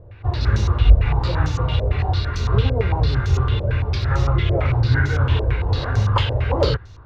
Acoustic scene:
restaurant